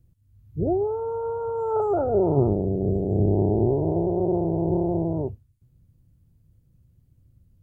Cat Howl/Growl (2)
A hasty recording of a cat growling/howling at a rival for territory.
cats, growls, howl, animals, pet, growl, pets, growling, angry, cat, feline, animal